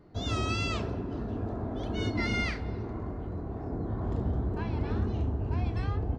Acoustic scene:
residential area